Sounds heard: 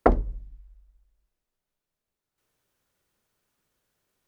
knock, door, domestic sounds and home sounds